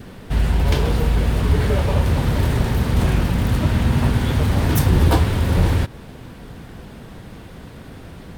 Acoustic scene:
bus